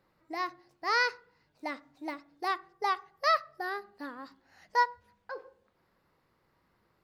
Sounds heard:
singing, human voice